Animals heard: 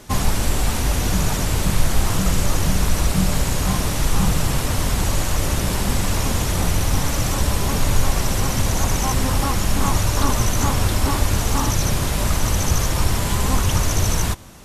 Egyptian Goose